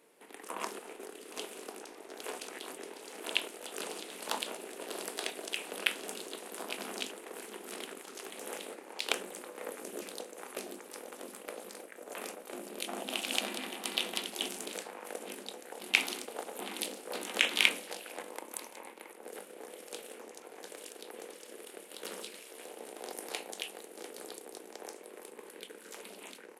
Dripping Gushing Water Sequence
Water dripping on wet towel in bathtub from turkey baster; Then stream of water being poured onto towel. Tascam DR-05. Processed using some noise gating and EQ filtering Logic 10.5.
Pouring, Foley, Sound, Water, EFX, Dripping